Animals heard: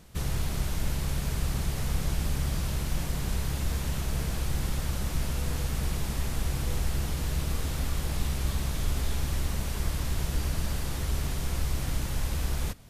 Dark-eyed Junco, Ovenbird